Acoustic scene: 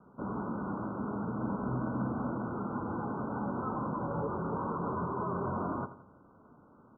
street